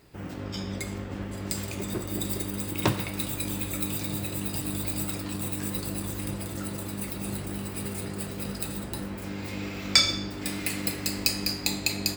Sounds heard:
cutlery dishes, microwave